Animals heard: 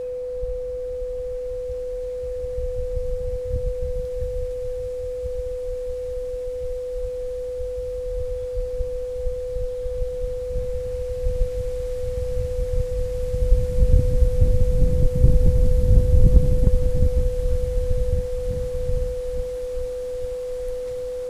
Song Sparrow, unidentified bird